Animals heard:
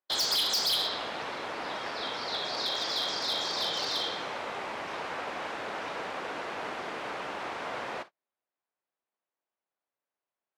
Ovenbird